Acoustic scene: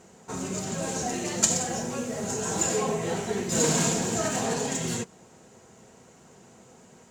cafe